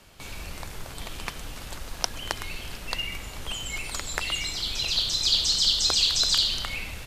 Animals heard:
American Robin, Blackburnian Warbler, Ovenbird, Red-eyed Vireo